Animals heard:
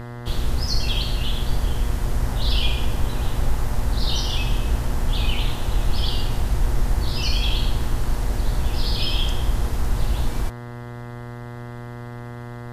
Red-eyed Vireo